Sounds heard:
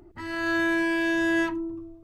bowed string instrument, musical instrument, music